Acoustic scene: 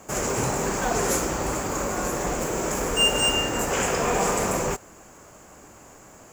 subway station